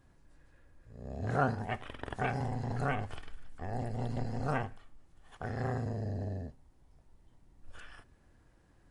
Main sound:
dog bark